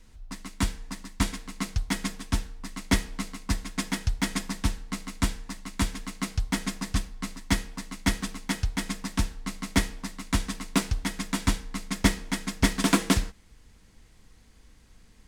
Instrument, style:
drum kit, rock